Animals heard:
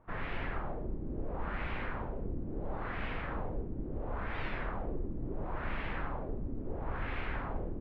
Hawaii Amakihi